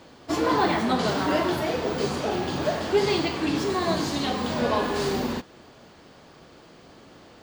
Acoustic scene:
cafe